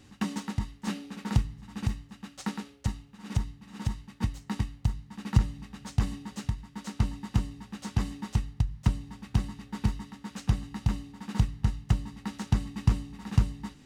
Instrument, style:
drum kit, jazz